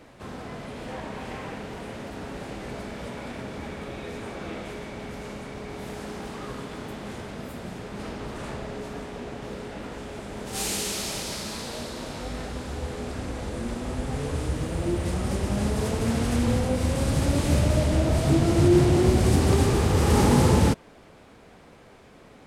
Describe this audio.
Walla from a Medellin's metro station in a calm day Stereo. Recorded with Zoom H3-VR.